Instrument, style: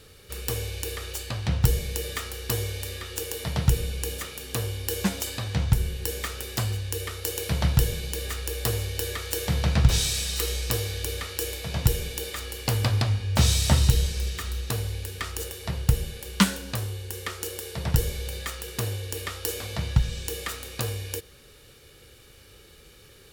drum kit, latin